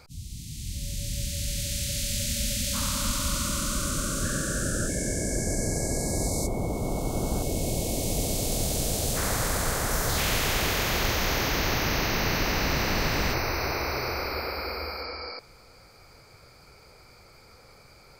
nostalgic sci-fi
This spectrogram was filled with cones and large gradiented spots which gave a nostalgic effect that people will notice if they've watched Star Trek.